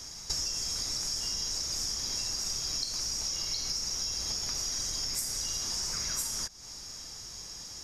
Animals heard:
Gray Antbird, Hauxwell's Thrush, Thrush-like Wren